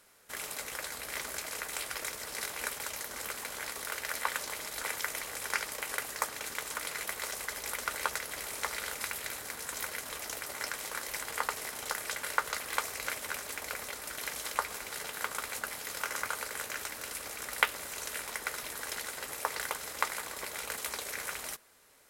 Water falling on stones in forest
You hear water falling from a metal drain onto stones and plants.
Recorded in a forest in autumn in Ticino (Tessin), Switzerland.